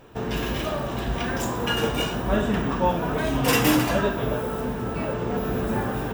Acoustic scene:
cafe